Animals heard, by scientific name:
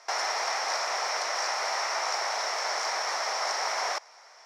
Stauroderus scalaris